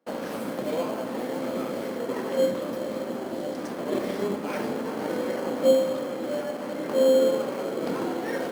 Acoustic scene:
crowded indoor